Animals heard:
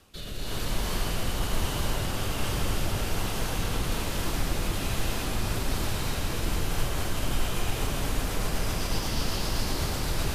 Chestnut-sided Warbler, Red-eyed Vireo